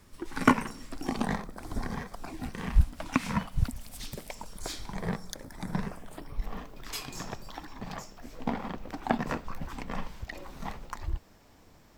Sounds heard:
livestock and farm animals and working animals, animal